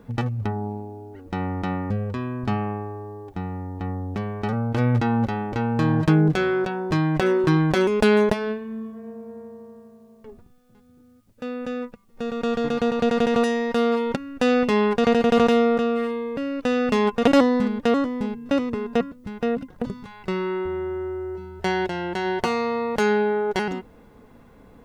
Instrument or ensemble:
acoustic guitar